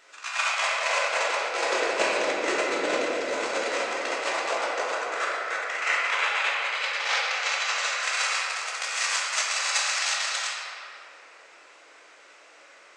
Synthetic friction
Noise synthesized into some kind of friction/stretching sound
noise, idm, granular, electronic, stretching, grains, glitch, flanger